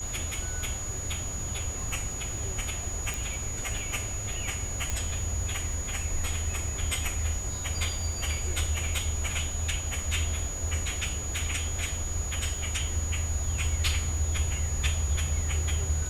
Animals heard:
American Robin, Common Grackle, Song Sparrow